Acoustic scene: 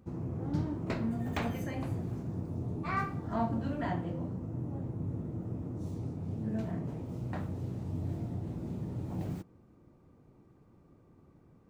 elevator